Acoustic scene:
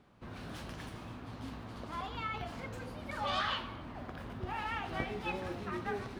park